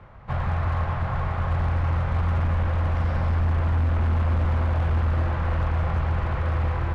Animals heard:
Gray Catbird